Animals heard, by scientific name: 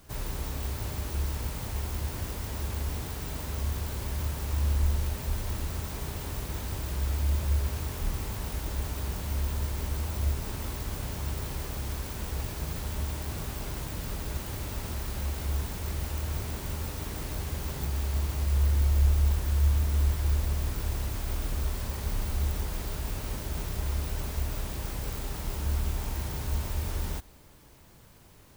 Poecilimon hamatus